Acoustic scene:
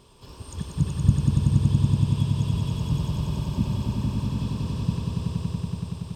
park